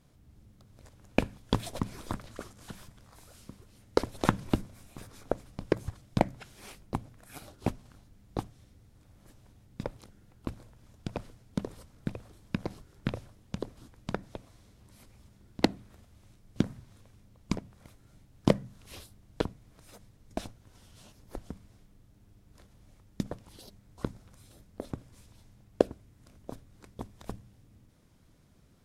sfx turnschuhe auf parkett 03
Walking on wooden floor with sport shoes
running, steps